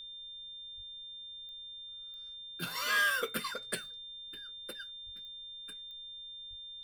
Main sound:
cough